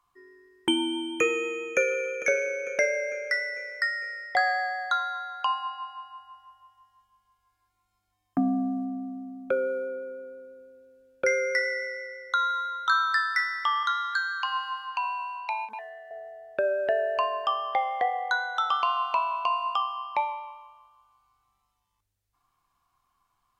Yamaha PSS-370 - Sounds Row 4 - 03
Recordings of a Yamaha PSS-370 keyboard with built-in FM-synthesizer
FM-synthesizer, Keyboard, PSS-370, Yamaha